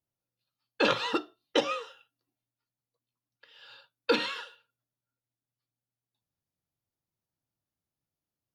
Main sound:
cough